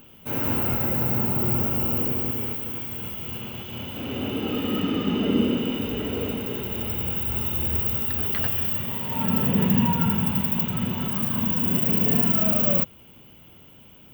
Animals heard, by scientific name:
Diceroprocta grossa